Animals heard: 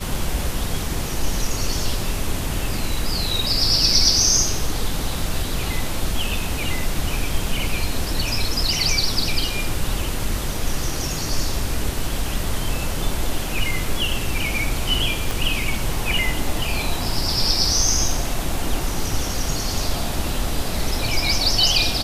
American Robin, Black-throated Blue Warbler, Chestnut-sided Warbler, Yellow-rumped Warbler